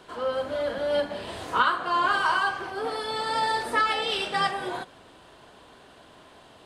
After Sumo Players
Following a Sumo tournament, as crowds exit they are serenaded by a troupe of traditional Japanese performers
Recorded at Ryogoku Kokugikan Stadium, Tokyo Japan
mini-disc